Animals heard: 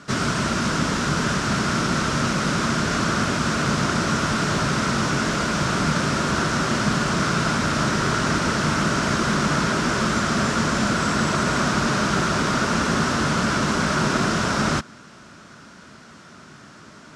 Golden-crowned Kinglet